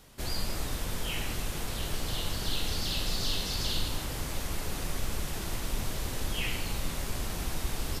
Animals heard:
Black-throated Blue Warbler, Eastern Wood pewee, Ovenbird, Veery